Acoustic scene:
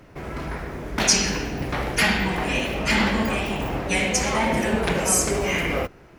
subway station